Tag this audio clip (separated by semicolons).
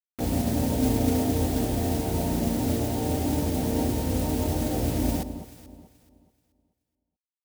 sweet; divine; drone; multisample; pad; soundscape; experimental; evolving; dream